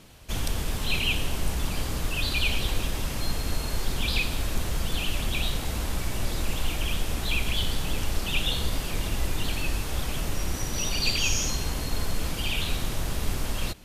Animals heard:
Black-throated Green Warbler, Red-eyed Vireo